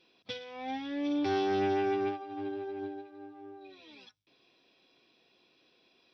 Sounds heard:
guitar, plucked string instrument, musical instrument, music